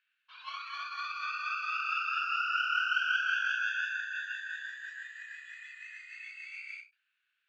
Fade-in, Pitch up
Pitched up long fade-in effect, space ship flying style.
effect, fade-in, pitch, soundesign, spaceship